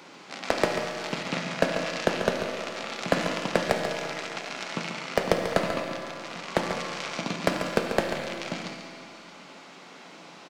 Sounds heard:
fireworks, explosion